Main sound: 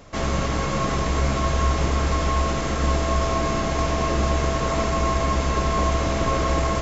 fan